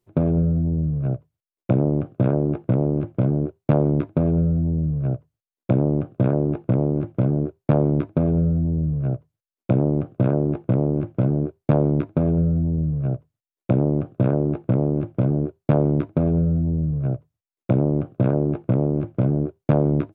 Bass loops 079 long loop 120 bpm
onlybass, bass, hop, percs, 120bpm, dance, 120, drums, rhythm, groove, loops, bpm, drum, hip, drum-loop, loop, beat, funky, groovy